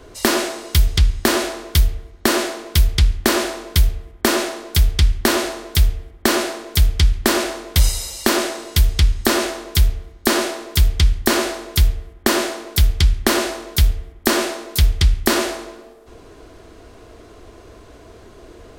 Drums rock basic 120bpm
I took some isolated sounds (Hi.hat, kick and snare) and joined them into a drum rythm very basic